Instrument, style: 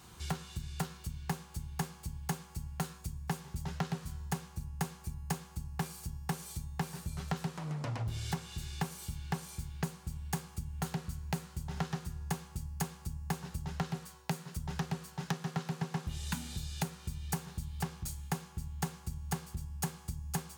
drum kit, rock